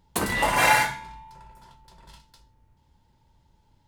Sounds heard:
dishes and pots and pans, domestic sounds and home sounds